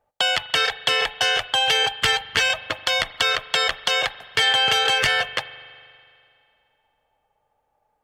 Funky Electric Guitar Sample 9 - 90 BPM
Recorded using a Gibson Les Paul with P90 pickups into Ableton with minor processing.